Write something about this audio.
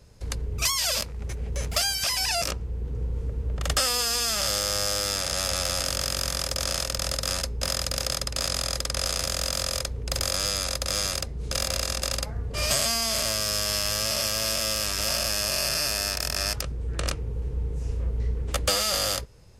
squeaky chair octave whale
An office chair squeaking spontaneously into a Sony microphone and a DS-40 recorder in a small-medium office early in the morning.